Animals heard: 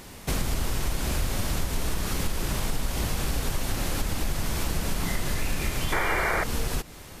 Swainson's Thrush